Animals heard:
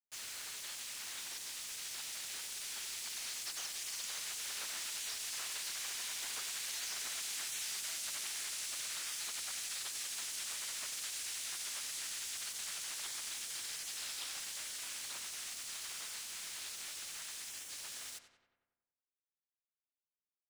Dusky Flycatcher, MacGillivray's Warbler, Mountain Chickadee, Western Tanager